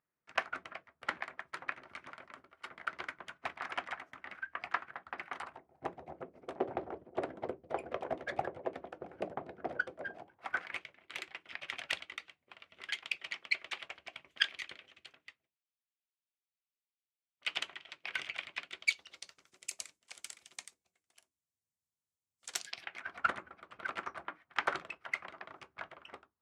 door knob rattling wood door
wood, door, knob, rattling